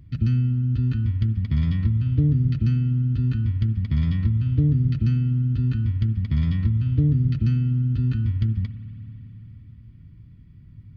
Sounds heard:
bass guitar, guitar, plucked string instrument, musical instrument, music